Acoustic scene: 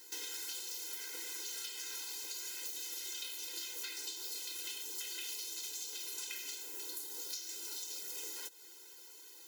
restroom